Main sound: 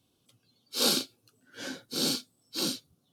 sniff